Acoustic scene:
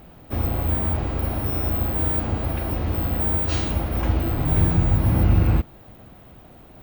bus